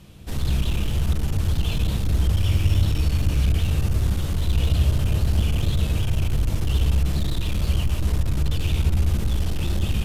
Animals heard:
Black-throated Green Warbler, Red-eyed Vireo